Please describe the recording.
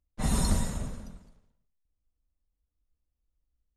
Magic fire spell Cast. Created with Logic's Alchemy Synthesizer.